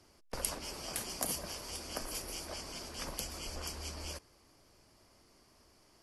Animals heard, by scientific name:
Cicada orni